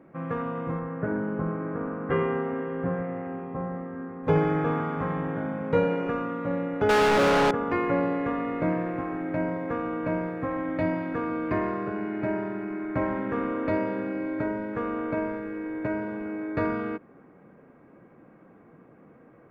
upright piano loop 7000924 083bpm
piano, upright, old, melancholic